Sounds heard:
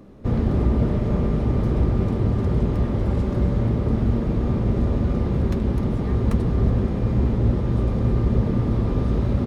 fixed-wing aircraft and airplane, aircraft, vehicle